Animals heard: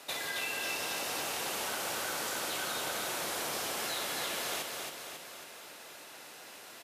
American Crow, Blue-headed Vireo, Wood Thrush